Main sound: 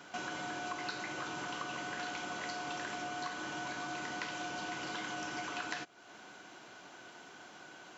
pump